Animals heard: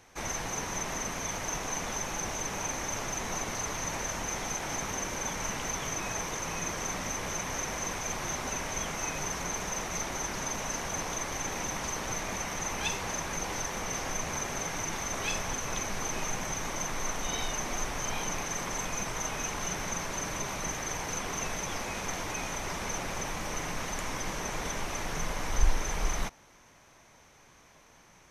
Hamerkop